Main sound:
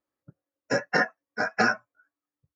throat clearing